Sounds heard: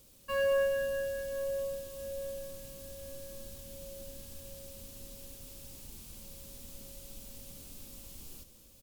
piano, keyboard (musical), musical instrument, music